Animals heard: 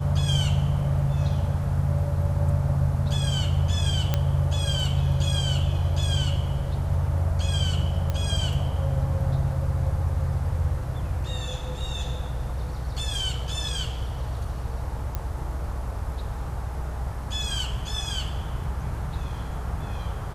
Blue Jay